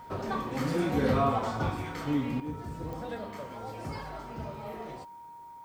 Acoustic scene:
crowded indoor